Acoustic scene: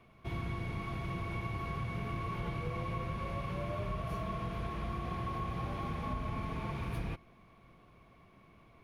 subway